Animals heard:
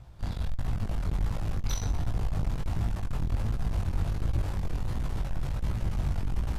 Hairy Woodpecker, Ovenbird